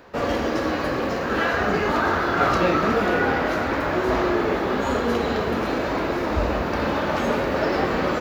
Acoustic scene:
crowded indoor